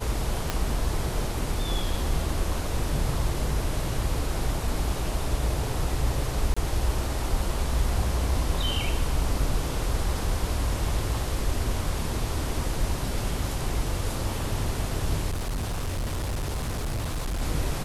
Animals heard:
Blue Jay, Yellow-throated Vireo